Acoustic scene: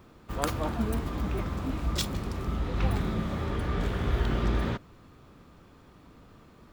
residential area